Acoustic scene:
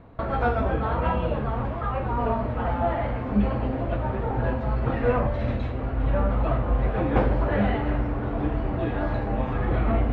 cafe